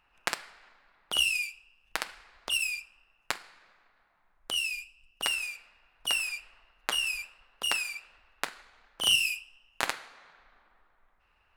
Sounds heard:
fireworks, explosion